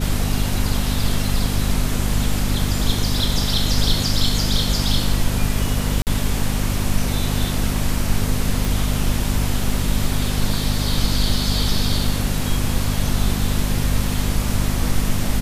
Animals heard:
Black-capped Chickadee, Ovenbird